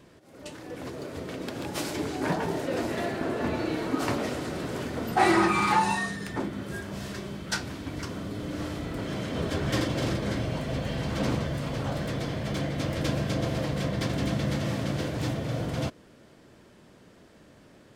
Elevator university1
Lomonosov Moscow State University
close, elevator, inside, machine, open, opening, russia